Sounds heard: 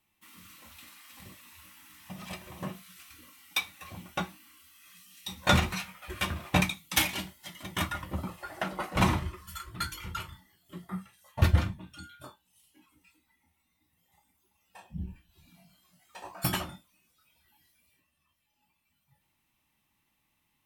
cutlery dishes, running water